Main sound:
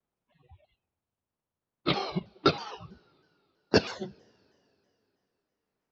cough